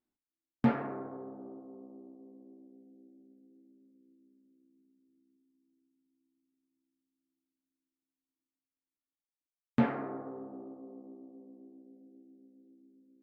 timpano, 64 cm diameter, tuned approximately to C#.
played with a yarn mallet, on the very edge of the drum head.
drum, flickr, percussion, timpani